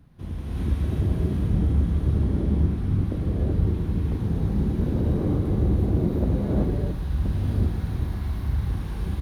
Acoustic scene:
street